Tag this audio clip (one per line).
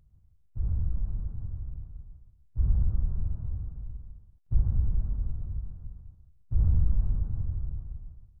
banging
creepy